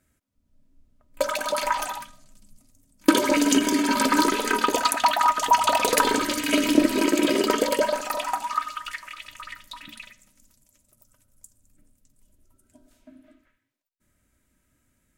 20190102 Pouring Water into Toilet 1
drain, pour, bath, pouring, water, bathroom, sink, liquid, toilet, drip